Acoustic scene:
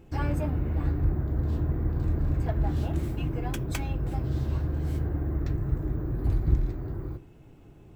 car